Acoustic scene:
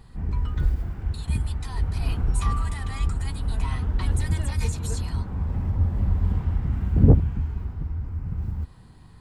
car